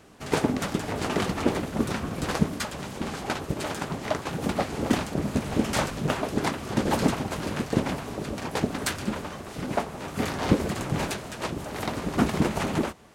windy tent
Microphone inside an old fabric tent with wooden tent pegs. Vibrations under the desert wind.
Palmyre, Syria, 2007.
Recorded with stereo XY Audiotechnica AT822 microphone
Recorded on Tascam DAP1
gusts, inside, tent, wind, windy